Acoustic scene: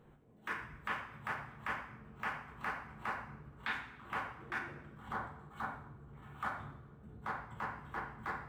kitchen